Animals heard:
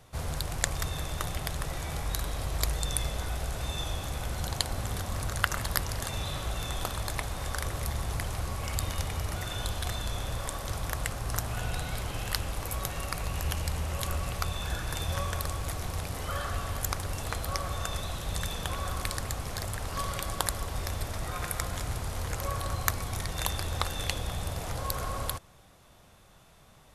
Blue Jay, Blue-headed Vireo, Canada Goose, Great Crested Flycatcher, Wood Thrush